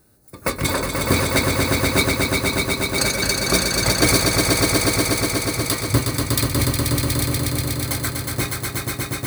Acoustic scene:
kitchen